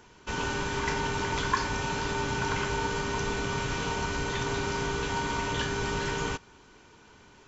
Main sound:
pump